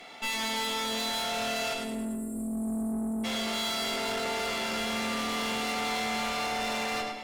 wttmd stringquartet 2layers
The Hague String Variations played some pieces of a composition of mine in 2007. This is part of the introduction and recorded at an exercise session. It was played twice and the two tracks were added on top of each other to make it a bit 'fuller'. Also a reverb was added. This sample was later used as a 'building block' for some electronic music processing work.
atmosphere, cluster, drone, quartet, slow, soundtrack, string